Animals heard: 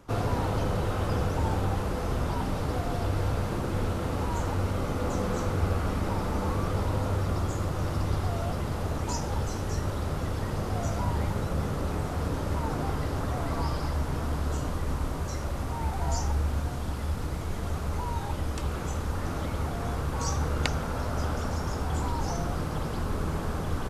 Rufous-capped Warbler